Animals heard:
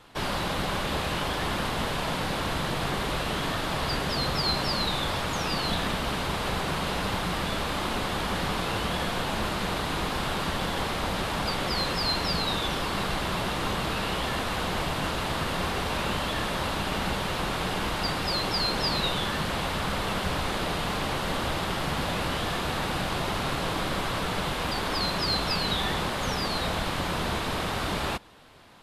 Cabanis's Ground-Sparrow